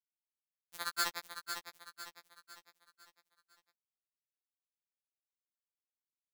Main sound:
cough